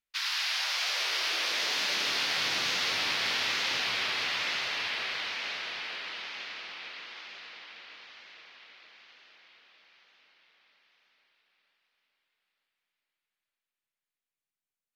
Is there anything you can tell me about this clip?
Made with synthesizer, distortion, doubler, delay and stereo imager. But I think I need more heavy distortion!
liftdown, builddown, synthesizer, noise, EDM